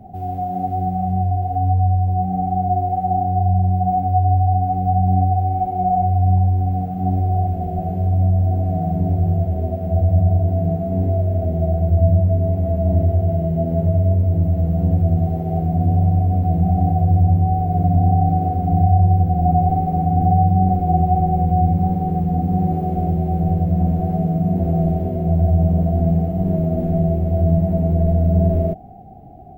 Pad amb 2
Noisecore, new, Darkwave, Listening, NoiseBient, Psychedelic, Dark, Easy, Noise, Experimental, Ambient